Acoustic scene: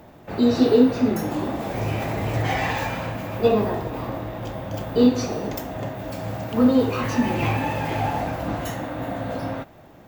elevator